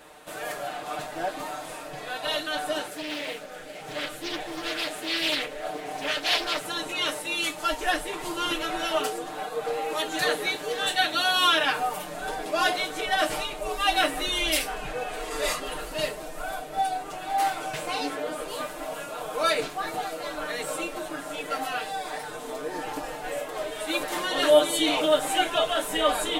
Street fair with salesman shouting
Sound of a street fair with a salesman shouting for selling apples and mangos with crowd noise. Portuguese language. Recorded in São Paulo city in Brazil, 2019.
brazil, rua, street-fair, vendedor